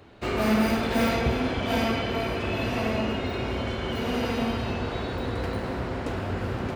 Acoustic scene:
subway station